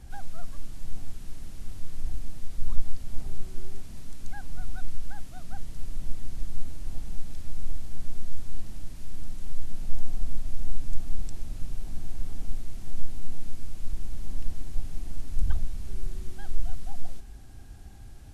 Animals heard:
Hawaiian Petrel